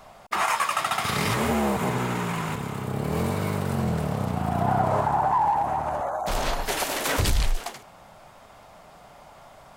Car Crash Edit Two
This is a cue I built while sound designing the play "Wait Until Dark". I own the right to sound design this production and therefore own the right to this cue.
This is a 0:07 clip of car starting, revving its engine, and running someone over in an alley. Mixed in Apple Logic Pro 9. Recordings made with various SDC and Peavy PV8 Mixer.
car-crash, squealing-brakes, car-accident